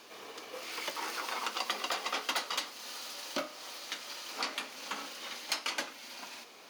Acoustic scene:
kitchen